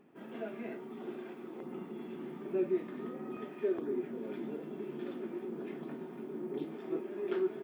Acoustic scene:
park